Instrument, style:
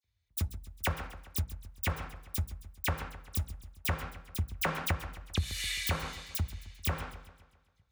drum kit, rock